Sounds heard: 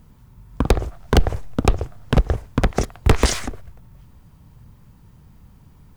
walk and footsteps